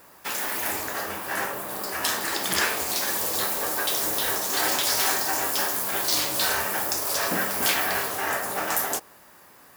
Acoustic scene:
restroom